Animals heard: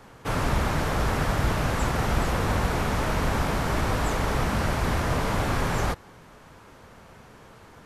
unidentified bird